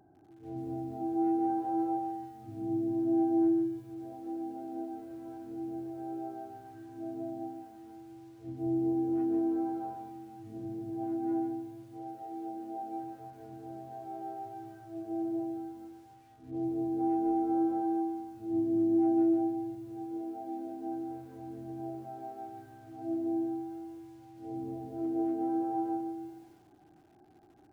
born free
Undulating Synth pad processed through Metasynth.
ElectronicAmbientDrone, Synth, Pad